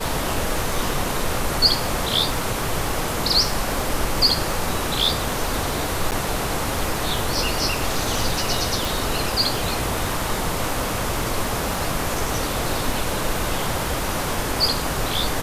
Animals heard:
Dusky Flycatcher, Fox Sparrow